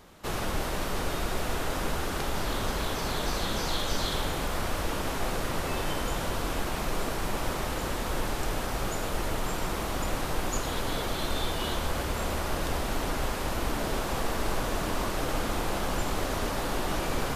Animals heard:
Black-capped Chickadee, Hermit Thrush, Ovenbird